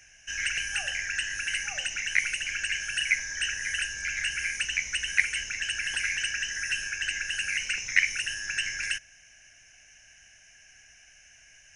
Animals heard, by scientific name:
Leptodactylus podicipinus, Physalaemus cuvieri, Pithecopus azureus